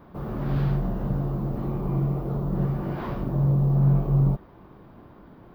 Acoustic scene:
elevator